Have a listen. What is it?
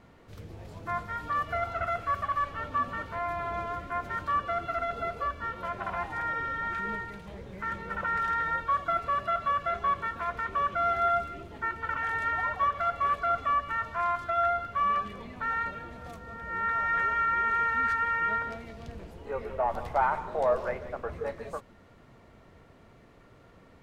This is a recording of the horses warming up in the paddock at Arapahoe Park in Colorado.